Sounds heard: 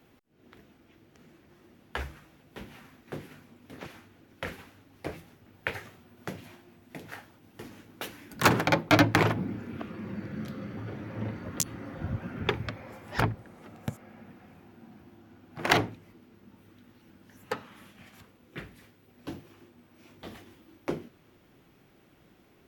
footsteps, window open close